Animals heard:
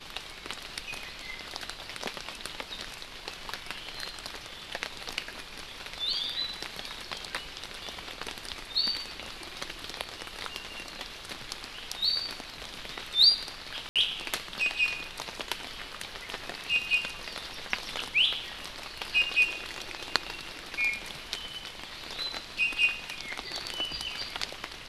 Iiwi